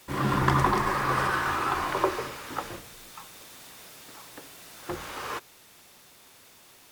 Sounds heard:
sliding door, door, domestic sounds and home sounds